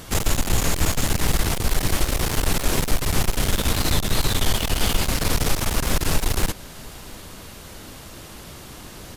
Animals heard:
Black-and-white Warbler, Veery